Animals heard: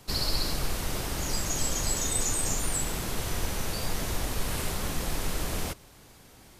Black-throated Green Warbler, Blackburnian Warbler, Hermit Thrush, Pine Warbler